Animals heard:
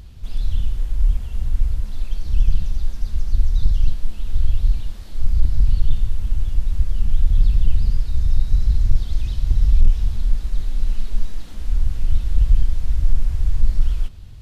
American Crow, Eastern Wood pewee, Ovenbird, Red-eyed Vireo